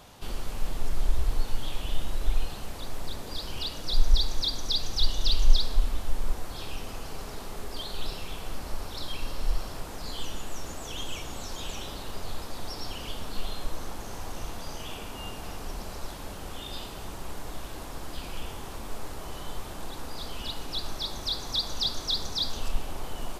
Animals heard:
Black-and-white Warbler, Chestnut-sided Warbler, Eastern Wood pewee, Evening Grosbeak, Ovenbird, Pine Warbler, Red-eyed Vireo